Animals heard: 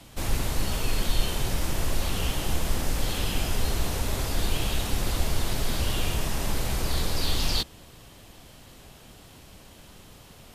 Black-throated Green Warbler, Ovenbird, Red-eyed Vireo